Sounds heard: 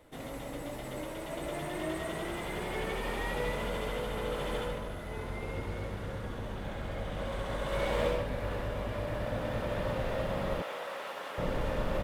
accelerating and revving and vroom, engine